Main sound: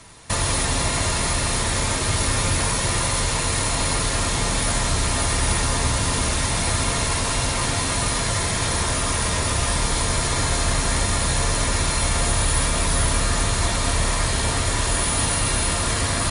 ship or boat